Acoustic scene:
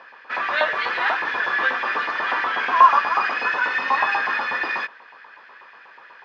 subway station